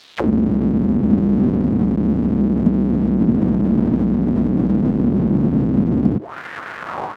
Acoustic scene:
bus